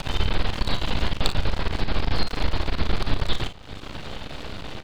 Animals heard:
Blue-headed Vireo, Hermit Thrush